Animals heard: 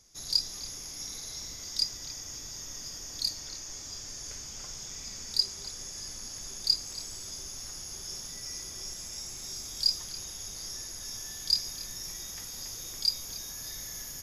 Amazonian Motmot, Gilded Barbet, Hauxwell's Thrush, Long-billed Woodcreeper, Rufous-fronted Antthrush, unidentified bird